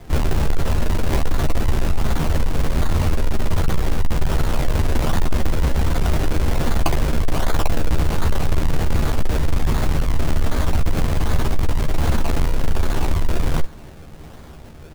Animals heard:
Blackburnian Warbler, Hairy Woodpecker